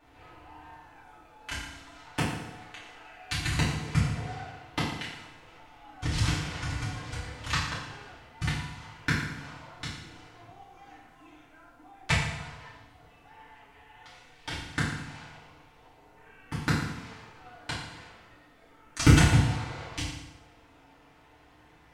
CW Battle Nearby
Recorded at a US Civil War re-enactment, Oregon, USA, 2012. Black powder rifles, cannons, almost a full battle. Lots of range. Marching past about 15 feet away, up to about a football length from the action with a Tascam DR-08.
cannon, cavalry, Civil-War, field-recording, gun, rifle, war